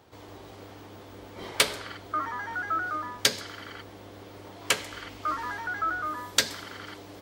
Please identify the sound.
video poker in a bar in rome